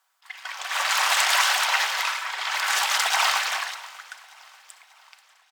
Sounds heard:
water, splash and splatter, liquid